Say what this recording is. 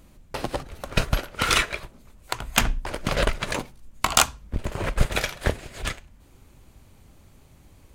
Rumbling etui
pencils, seek, etui, school, rumbling